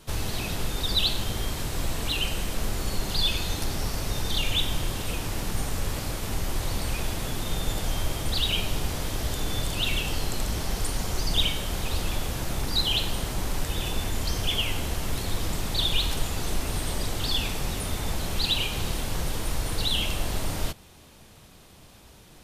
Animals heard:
Black-capped Chickadee, Black-throated Blue Warbler, Eastern Chipmunk, Red-eyed Vireo